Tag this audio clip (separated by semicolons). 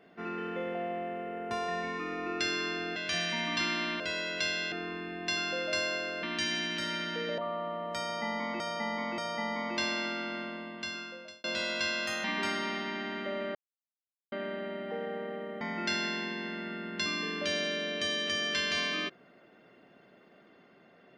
Carillon-Chimes; Church-Bells; Songs